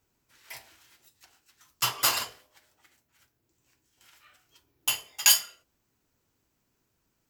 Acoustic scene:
kitchen